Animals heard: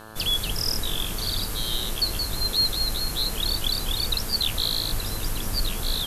Eurasian Skylark